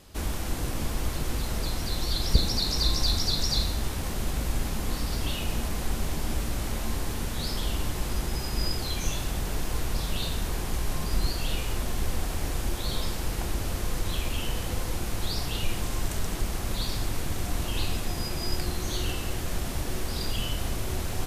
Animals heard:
Black-throated Green Warbler, Ovenbird, Red-eyed Vireo